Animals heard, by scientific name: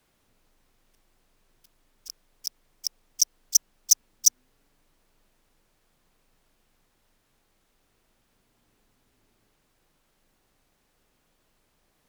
Eupholidoptera smyrnensis